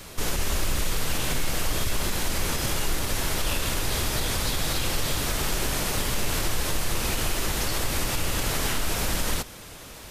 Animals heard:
Hermit Thrush, Ovenbird, Red-eyed Vireo